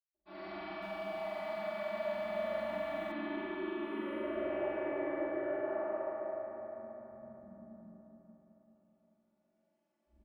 I took a picture of Pencilmation's Profile Photo face that I out and put it into the VirtualANS. To me, it sounds like it's building up to something and sounds like the THX logo, but then fails to build up to it at the end as if a sci-fi weapon failed to fire. 03/03/2003 (Russo-Georgian Sci-Fi) were end. 08/08/2008 (Russo-Georgian War)